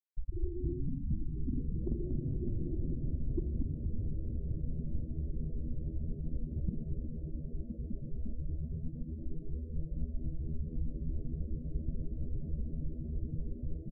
derelict-spaceship
Strange sci-fi ambience, lot's of details. Perhaps an old derelict spaceship slowly coming back to life?
alone, darkness, robot, space, spaceship, station